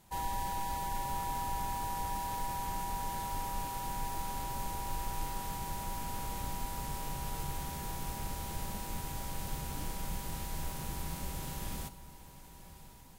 Punch to music triangle.
Recorder: Tascam DR-40.
External mics.
Date: 2014-10-26.
musical, punch, triangle